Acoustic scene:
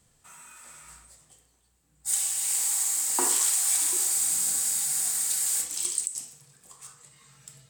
restroom